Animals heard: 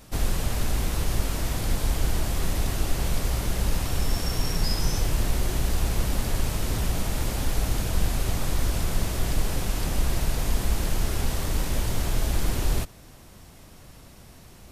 Black-throated Green Warbler